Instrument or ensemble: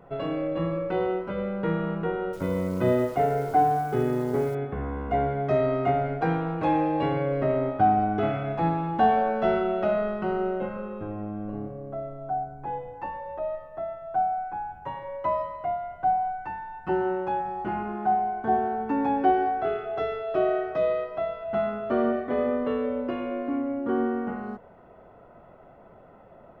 solo piano